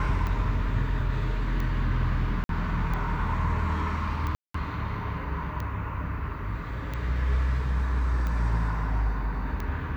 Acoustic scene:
street